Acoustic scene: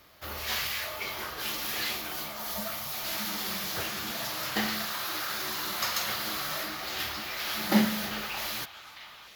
restroom